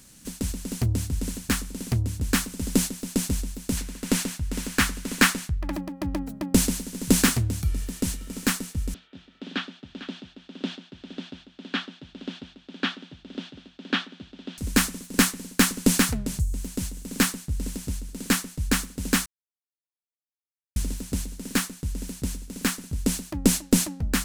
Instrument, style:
drum kit, latin